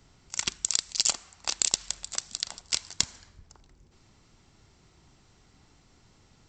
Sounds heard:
wood